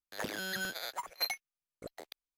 This is a short sample of some random blatherings from my bent Ti Math & Spell. The title is my best effort at describing the sound.